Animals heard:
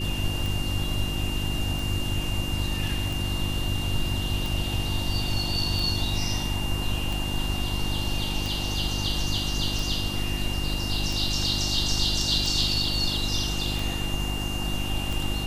Black-and-white Warbler, Black-throated Green Warbler, Blue Jay, Eastern Wood pewee, Ovenbird, Red-eyed Vireo